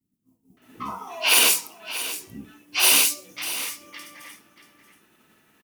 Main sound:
sniff